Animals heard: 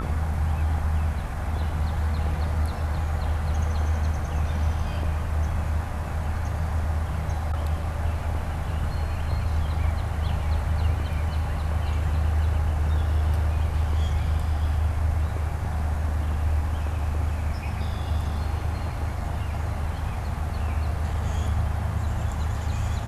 Blue Jay, Downy Woodpecker, Northern Cardinal, Red-winged Blackbird